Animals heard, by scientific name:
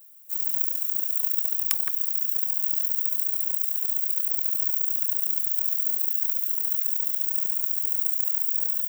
Conocephalus fuscus